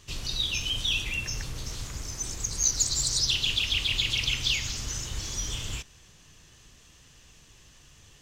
running man
curiously sound of a man that run in a cross country recorded with the Marants pmd 660 and internal microphone
birds, country, man, running